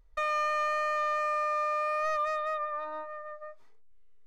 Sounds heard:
wind instrument and woodwind instrument, musical instrument, music